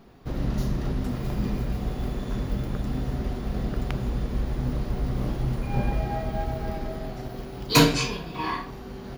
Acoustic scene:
elevator